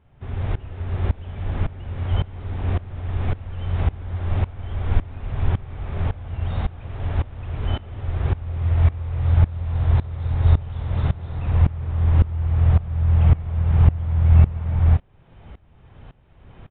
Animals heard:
Gray Catbird, Ovenbird, unidentified bird